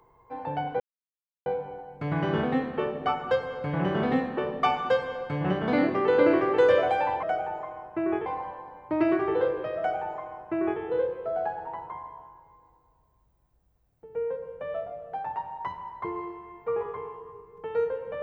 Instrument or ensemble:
solo piano